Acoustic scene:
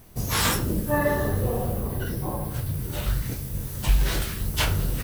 elevator